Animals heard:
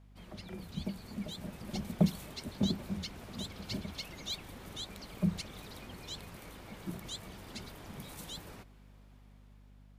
Red-billed Firefinch